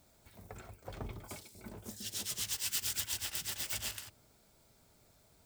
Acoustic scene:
kitchen